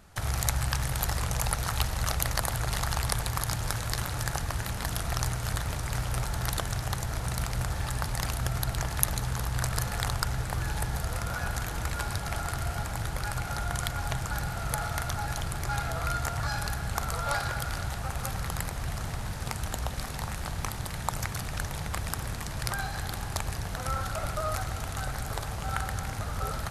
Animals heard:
Canada Goose